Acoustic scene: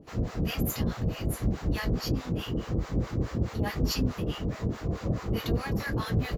subway